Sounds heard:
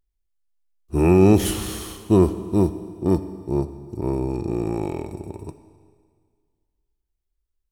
laughter, human voice